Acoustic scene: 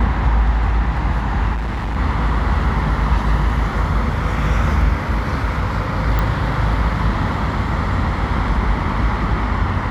street